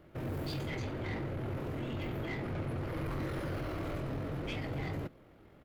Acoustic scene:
elevator